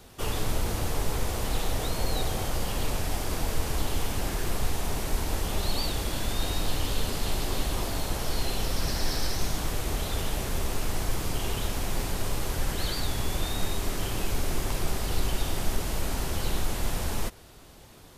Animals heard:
Black-throated Blue Warbler, Eastern Wood pewee, Ovenbird, Red-eyed Vireo